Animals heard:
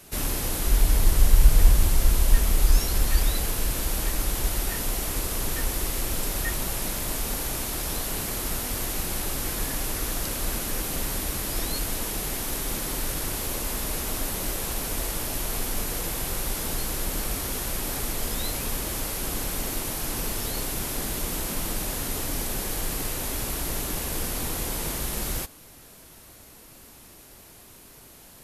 Hawaii Amakihi